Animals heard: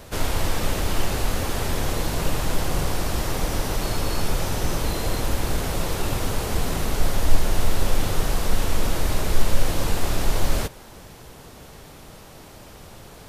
Black-throated Green Warbler